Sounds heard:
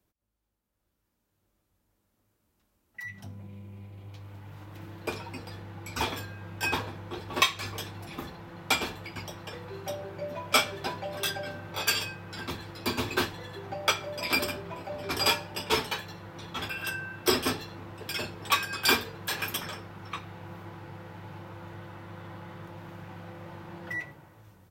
cutlery dishes, microwave, phone ringing